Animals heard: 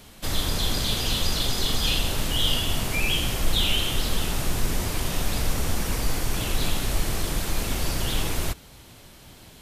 Ovenbird, Red-eyed Vireo, Scarlet Tanager